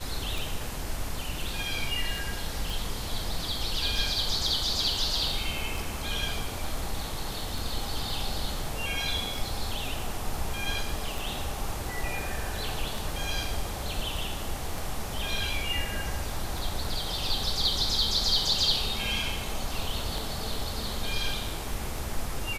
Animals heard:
Blue Jay, Ovenbird, Red-eyed Vireo, Wood Thrush